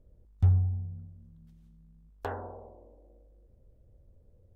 bendir basicStrokes
Basic strokes on a bendir: düm and tek. (recording: 23.12.2011) Musician: Eren Ergen
CompMusic, ottoman, strokes, turkish